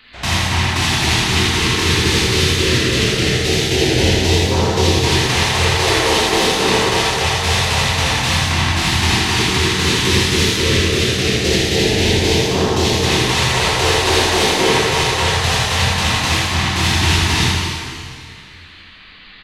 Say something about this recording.
Aggressive sweep synth loop mod.2
Argessive sweep synth loop with more processing
source file: